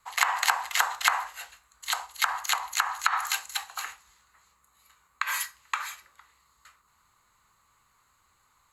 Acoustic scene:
kitchen